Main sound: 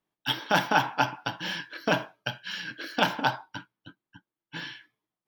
laughter